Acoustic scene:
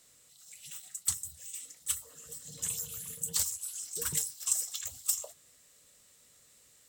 kitchen